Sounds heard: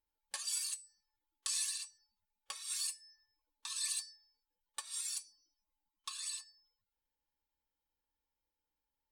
cutlery and silverware, domestic sounds and home sounds